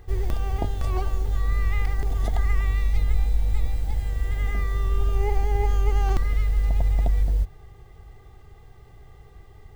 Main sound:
mosquito